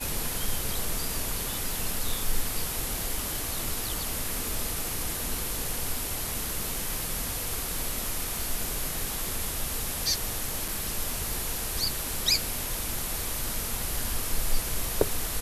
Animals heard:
Eurasian Skylark, Hawaii Amakihi